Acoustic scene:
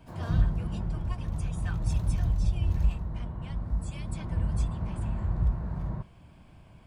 car